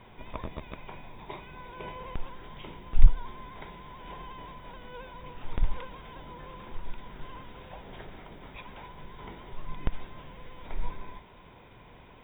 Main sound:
mosquito